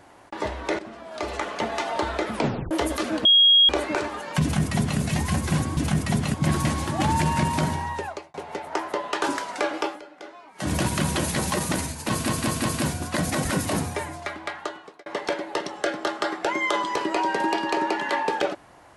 street carnival 2
street carnival music